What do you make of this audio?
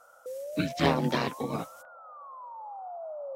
Track was created using Audacity®. The track was a generated chirp of 1 sec. repeated once and then reversed. The Gverb filter was used with a low early reflection and high room size value. and then the Echo filter with 0.2 delay time of seconds and decay factor of 0.5 seconds was applied.
ambulance, Audacity, chirp, effects, police, sound